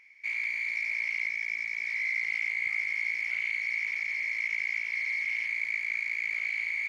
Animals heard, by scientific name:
Gryllotalpa africana